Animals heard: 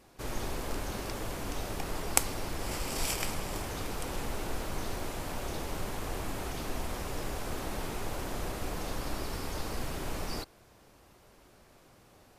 Common Yellowthroat